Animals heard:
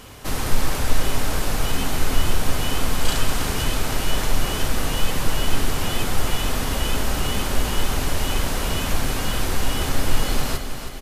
Red-breasted Nuthatch, Yellow-rumped Warbler